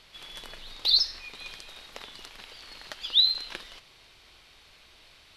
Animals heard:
Iiwi